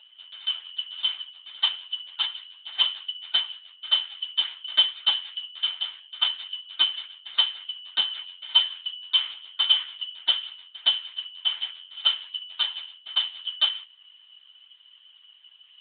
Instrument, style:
drum kit, neworleans